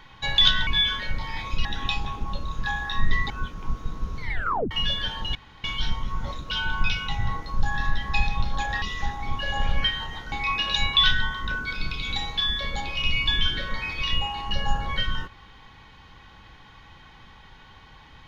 field recording from automaton theater, dolly playing